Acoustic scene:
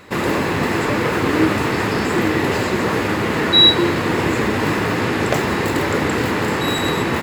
subway station